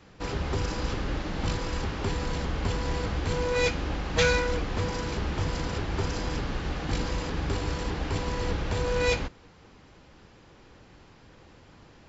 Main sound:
slide rail